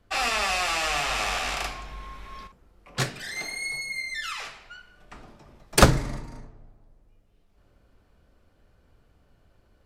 creaking wooden door moving very slowly weird noise foley
slowly, door, creaking, weird, wooden, noise, moving